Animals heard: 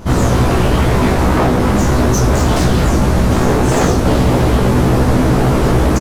Clay-colored Thrush, Rufous-capped Warbler